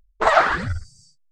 Creature Voice, A3, Dry
Raw audio of scraping a wet polystyrene bodyboard with my hands. Then processed and edited with a pitch shifter in Cubase to sound like a creature. Part of a sound library that creates vocalization sounds using only a bodyboard.
An example of how you might credit is by putting this in the description/credits:
The sound was recorded using a "H1 Zoom recorder" and edited in Cubase on 16th August 2017.
vocalisation, bodyboard, BB, Hidden, creature, monster, stretch, Voices, vocalization, surfboard